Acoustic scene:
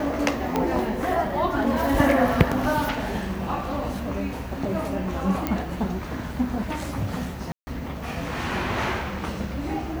crowded indoor